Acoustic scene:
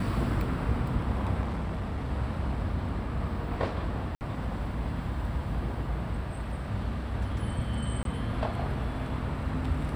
street